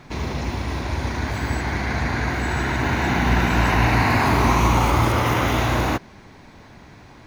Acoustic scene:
street